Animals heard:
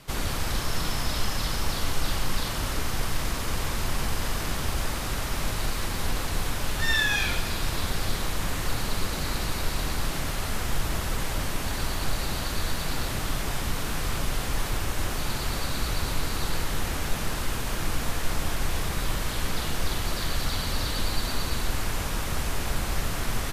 Blue Jay, Dark-eyed Junco, Eastern Wood pewee, Ovenbird